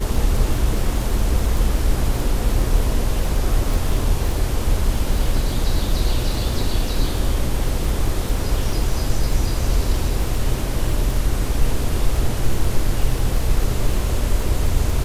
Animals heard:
Nashville Warbler, Ovenbird